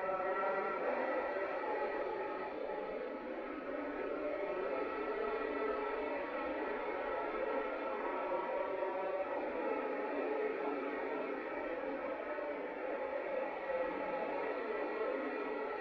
Violin scratch
Recording of a Violin
Violin, Acoustic, Instruments